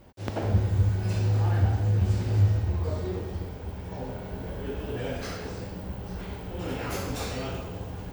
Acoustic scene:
cafe